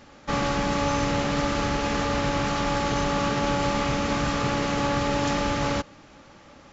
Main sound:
fan